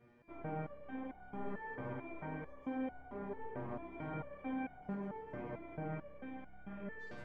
strangeportals90bmp
Vibrant pad and drones mixed in this ambient texture.Ambient texture. 90 bpm 4/4. Duration: 5 bars.
ambient, drone, synth, envirement, pad, textures